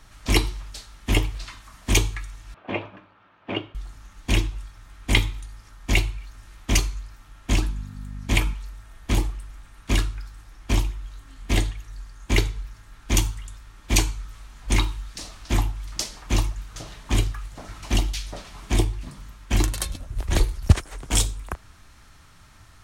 Descaling Espresso Maker
descaling my espresso maker. Weird sound!
descaling, drip, drips, plop, rhythm, splash, water, watery, wet